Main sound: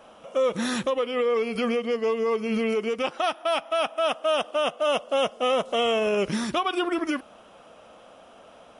laughter